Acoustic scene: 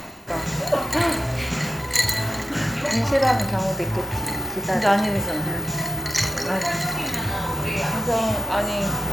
cafe